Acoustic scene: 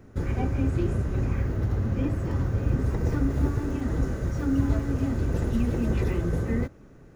subway